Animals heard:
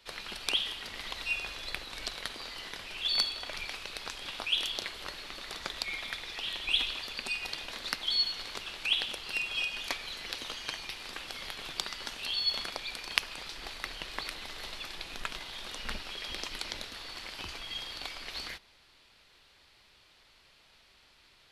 Iiwi